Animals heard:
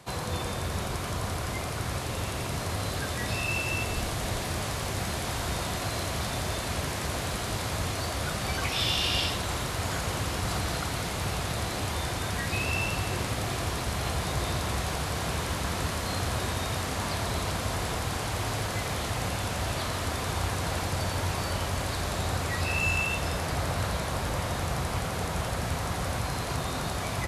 Black-capped Chickadee, Red-winged Blackbird